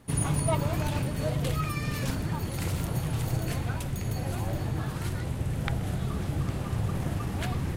Malioboro at night. Becaks, bikes and pedestrian passing. Recorded with a Zoom H4N.